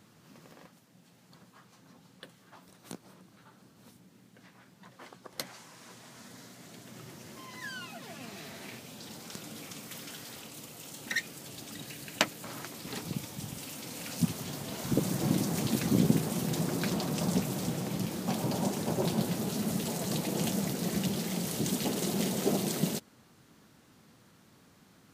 Thunder lighting creeking door and rain splashing recorded on an iphone 4